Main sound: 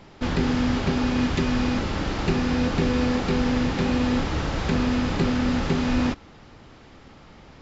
slide rail